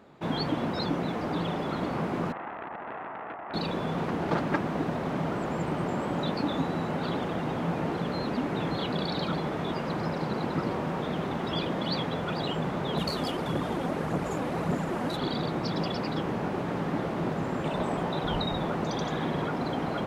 01.Morning-in-Staffin
Early morning in Staffin. We hear Robins and Blackbirds, crows and barking dog its voice echoes off the cliffs of Quiraing. Faint tricklin gof water in the boggy meadow. Distant voice of a conversation and people getting in a car at the end of the recording.